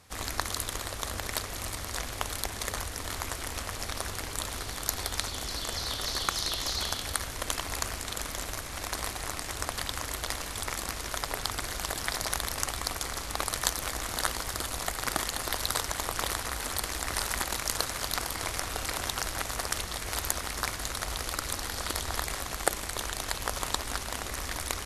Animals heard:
Ovenbird